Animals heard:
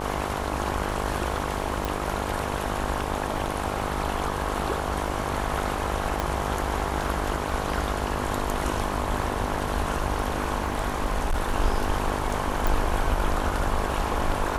American Woodcock